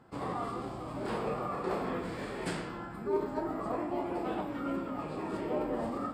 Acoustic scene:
cafe